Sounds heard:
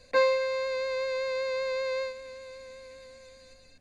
keyboard (musical), musical instrument, music